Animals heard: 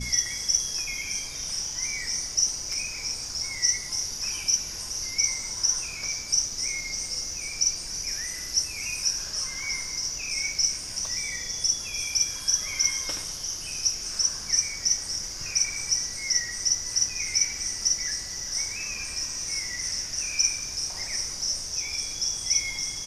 Amazonian Grosbeak, Black-faced Antthrush, Hauxwell's Thrush, Mealy Parrot, Solitary Black Cacique, unidentified bird